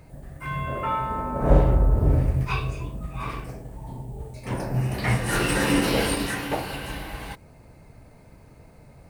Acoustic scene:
elevator